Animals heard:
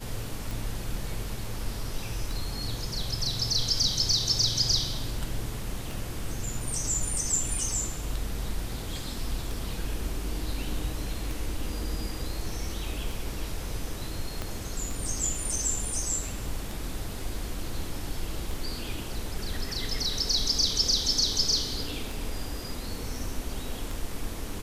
American Robin, Black-throated Green Warbler, Blackburnian Warbler, Eastern Wood pewee, Ovenbird, Red-eyed Vireo